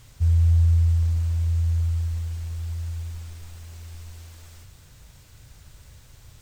Gong - percussion 13 02
Gong from a collection of various sized gongs
Studio Recording
Rode NT1000
AKG C1000s
Clock Audio C 009E-RF Boundary Microphone
Reaper DAW
bell, chinese, clang, drum, gong, hit, iron, metal, metallic, percussion, percussive, ring, steel, temple, ting